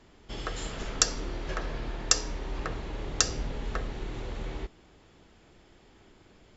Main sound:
valve